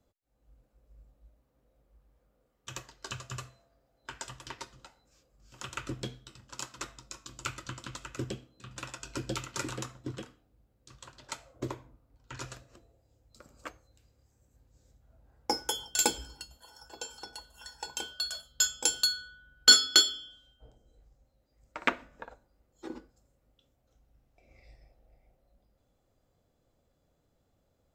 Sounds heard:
cutlery dishes, keyboard typing